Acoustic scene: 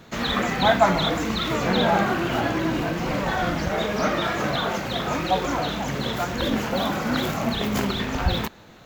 park